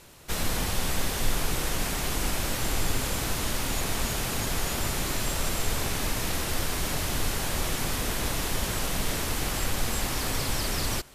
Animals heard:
Golden-crowned Kinglet, Mountain Chickadee, Yellow-rumped Warbler